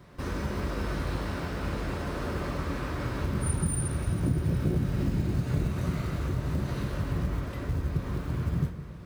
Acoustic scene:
street